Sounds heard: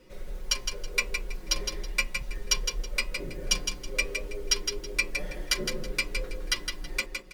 clock, mechanisms